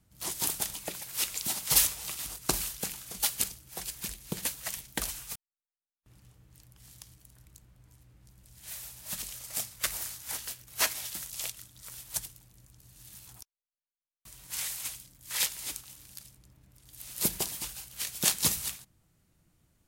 Running Footsteps on Grass
Foley recordings of running through grass and/or leaves.